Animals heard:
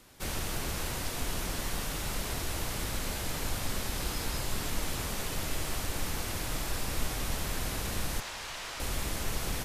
Common Raven, Yellow-rumped Warbler